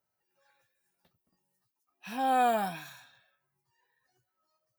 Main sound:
sigh